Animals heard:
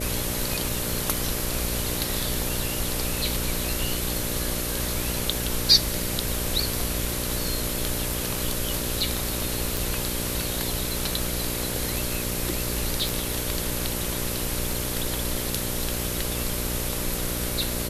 Eurasian Skylark, Hawaii Amakihi